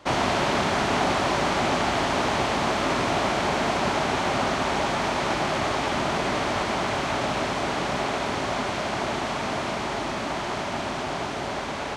Strong Waterfall Norway RF
recorder edirol r09, little eq, strong almost static waterfall